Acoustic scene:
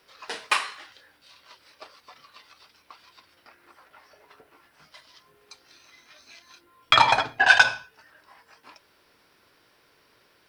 kitchen